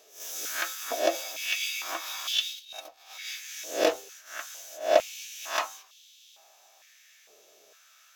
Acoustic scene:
kitchen